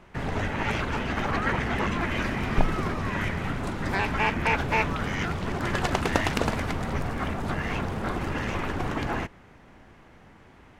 Park ambience with ducks